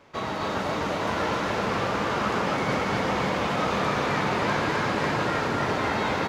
Field Recording Backyard New York
kids playing on school yard, street noise etc.
ambience, city, field-recording, kids, playing